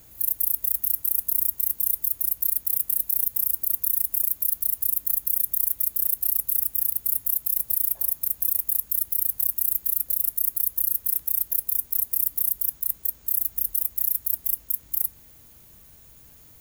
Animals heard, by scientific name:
Decticus verrucivorus